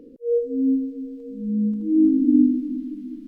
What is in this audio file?
A kind-of jazzy little thingy...